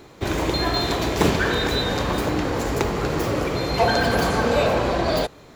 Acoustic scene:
subway station